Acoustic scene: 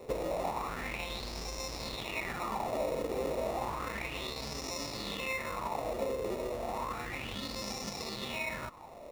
cafe